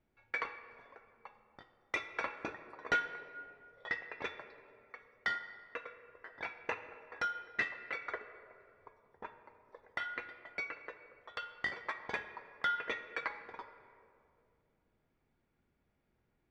bottles clinking
six bottles (wine, liquor, olive oil) of varying levels of fullness clinking together in a ceramic pot. great for milk bottles.
clinking, bottles